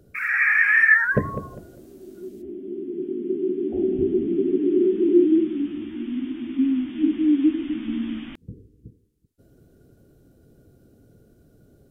Unscreamed, vol. 4
I'm going to place some parts of damped-or-not scream.